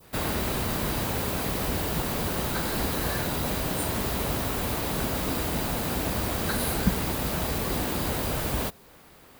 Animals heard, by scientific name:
Poecilimon lodosi